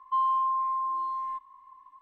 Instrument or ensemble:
glockenspiel